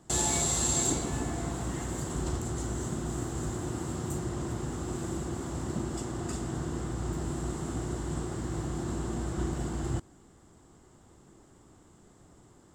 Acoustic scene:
subway